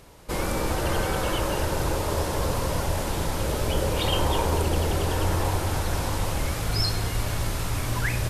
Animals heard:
Common Bulbul, Southern Fiscal